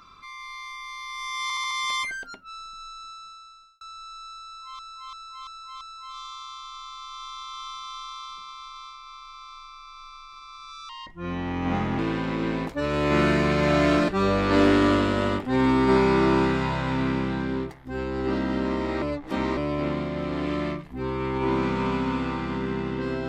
accordion melody 17
accordion studio recording
accordion, melody, recording